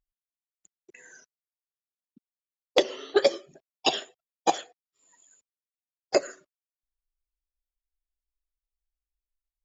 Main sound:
cough